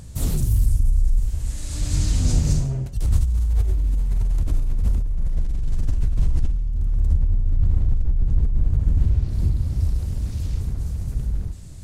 Huge rocket motor startup
This is a sound of a huge and heavy rocket starting up and lifting off.